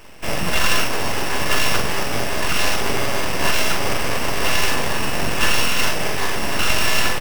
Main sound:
slide rail